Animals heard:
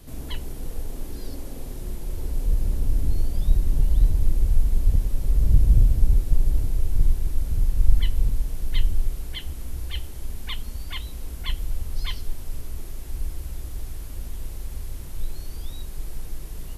Hawaii Amakihi